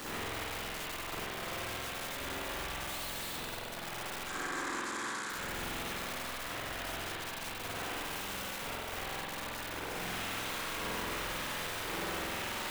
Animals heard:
Eastern Phoebe, Red-eyed Vireo